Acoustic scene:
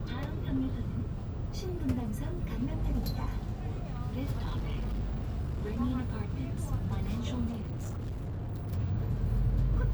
bus